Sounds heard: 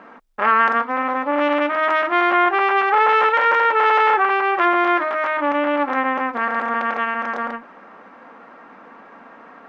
trumpet, brass instrument, musical instrument, music